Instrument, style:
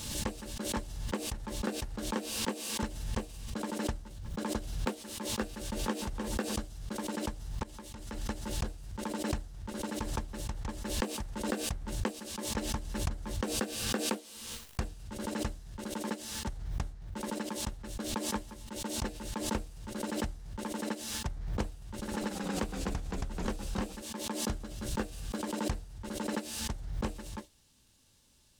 drum kit, jazz